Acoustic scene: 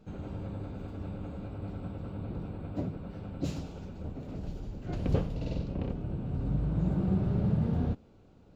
bus